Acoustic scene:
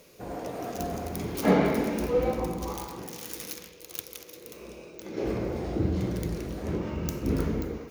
elevator